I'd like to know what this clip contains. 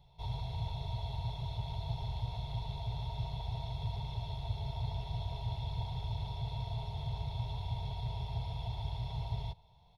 AC Compressor (on)
Using an automotive stethoscope on an AC compressor.
compressor, sound, stethoscope, AC